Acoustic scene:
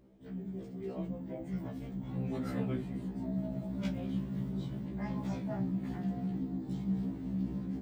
elevator